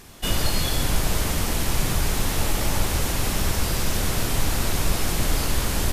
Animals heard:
Hermit Thrush